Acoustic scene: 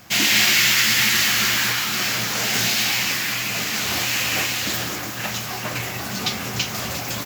restroom